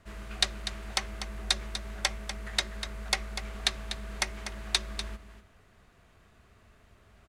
Seinäkello, tikitys, käynti / Clock on the wall ticking steadily (Schmeckenbecher)
Kello käy tasaisesti. (Schmeckenbecher)
Paikka/Place: Suomi / Finland / Nummela
Aika/Date: 23.05.1992